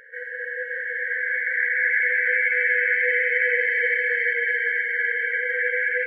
Scary audio
scary noises for anyone making scary things.
Excellent for haunted houses
drama, spooky, bogey, background-sound, right, phantom, horror, free, horrer, suspense, no, devil, anxious, scary, terrifying, noise, dramatic, terror, death, ghost, weird, open, creepy, demon, Gothic, thrill, nightmare, copy, haunted